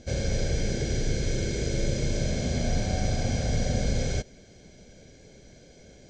Made this Serum patch and used it to create the sound of a spaceship flying by. The results can be found in this pack.
I uploaded this source material before panning and distortion, so you can build your own fly-by. If you want the same distortion settings, just add Tritik's Krush plugin, use the init patch and turn up the Drive to about 60% and Crush to 30%, adjust to taste. Automate the Drive parameter to get that rocket exhaust sound!